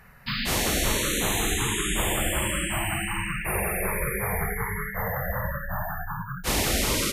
loopster6stereo
Sequences loops and melodic elements made with image synth.
loop, space